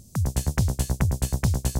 TR LOOP - 0513
goa goa-trance goatrance loop psy psy-trance psytrance trance
psy, psy-trance, loop, psytrance, goa, trance, goa-trance, goatrance